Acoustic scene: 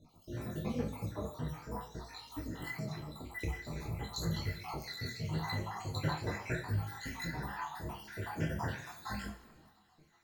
cafe